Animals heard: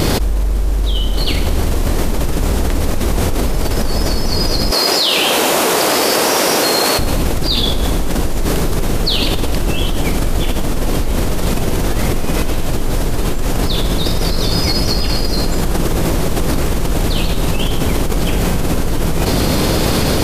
Black-throated Green Warbler, Blue-headed Vireo, Red-breasted Nuthatch, Yellow-rumped Warbler